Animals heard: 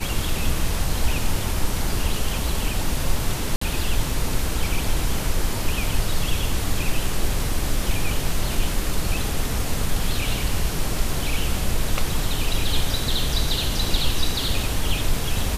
Ovenbird, Red-eyed Vireo